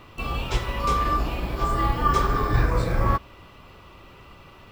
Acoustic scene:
elevator